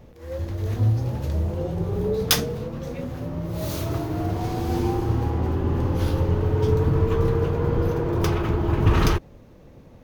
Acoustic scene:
bus